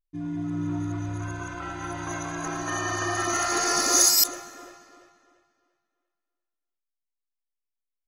Metal Spawn
Tweaked percussion and cymbal sounds combined with synths and effects.